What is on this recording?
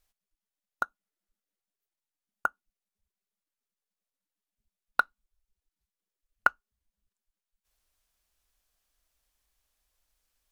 Using the front piece of a turbojav to create single and multiple popping noises.
Burst, Pop, OWI, Rubber, Popping